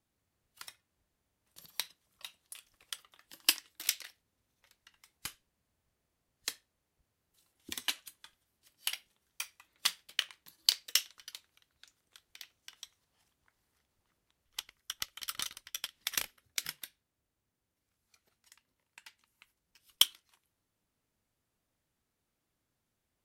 white cane 3
I am assembling and Disassembling my white cane. It consists of five little ovens which needs to be put together when I want to use it.
assembling, blind, oven, white-cane